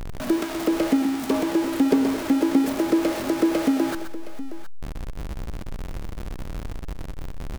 JV bongo loops for ya 1!
Recorded with various dynamic mic (mostly 421 and sm58 with no head basket)
bongo, tribal, loops, Unorthodox, samples, congatronics